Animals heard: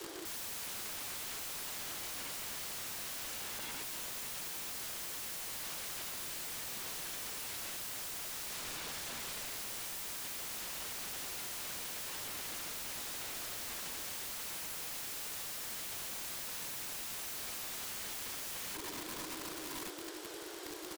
American Crow, Black-and-white Warbler, Black-throated Blue Warbler, Chestnut-sided Warbler, Hermit Thrush, Mourning Warbler, Red-eyed Vireo, Wood Thrush, Yellow-rumped Warbler